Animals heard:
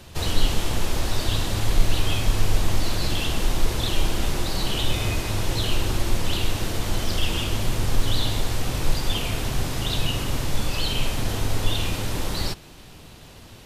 Red-eyed Vireo, Wood Thrush